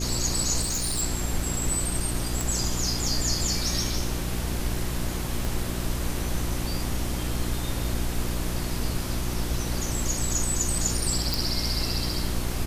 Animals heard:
Black-throated Green Warbler, Blackburnian Warbler, Golden-crowned Kinglet, Hermit Thrush, Nashville Warbler, Ovenbird, Pine Warbler